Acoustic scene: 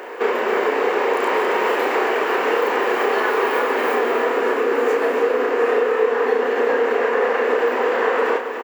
subway